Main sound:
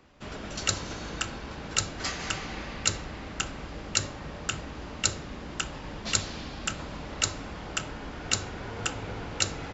valve